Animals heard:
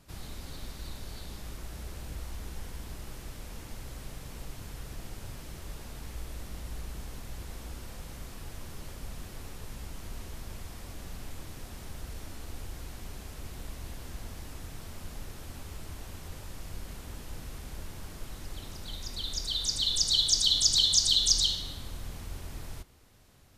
Ovenbird